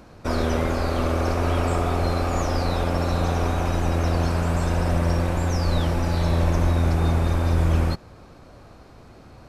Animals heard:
Rufous-collared Sparrow, unidentified bird